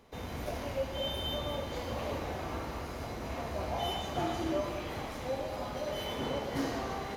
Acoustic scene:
subway station